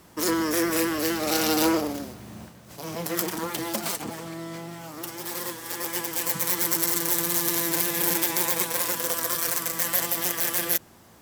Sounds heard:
buzz, insect, wild animals, animal